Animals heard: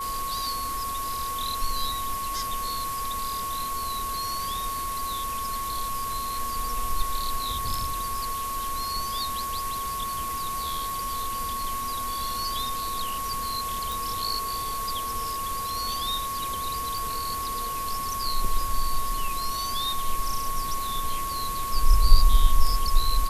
Eurasian Skylark, Hawaii Amakihi